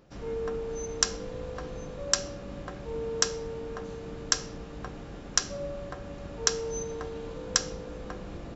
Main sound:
valve